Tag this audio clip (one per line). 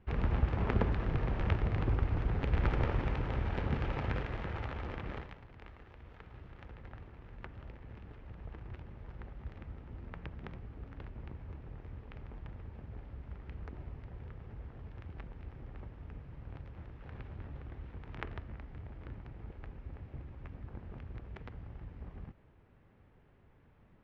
Medieval
flame
Torch
fantasy